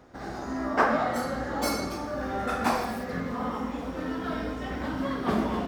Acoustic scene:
crowded indoor